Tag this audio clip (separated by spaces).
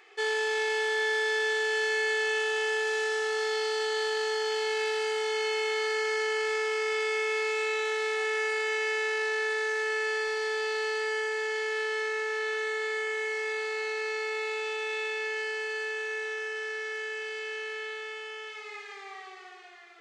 ambient recording syren noise field